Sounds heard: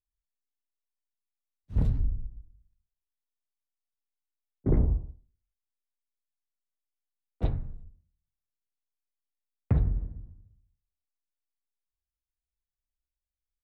thump and thud